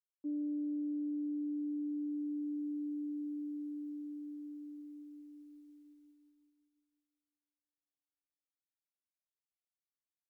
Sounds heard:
piano, keyboard (musical), musical instrument, music